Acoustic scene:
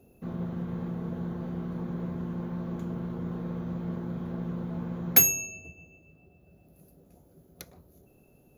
kitchen